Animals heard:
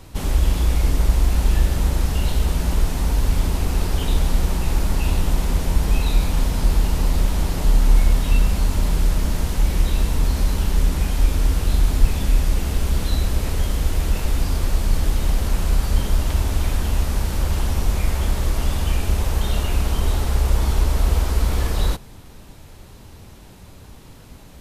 Red-eyed Vireo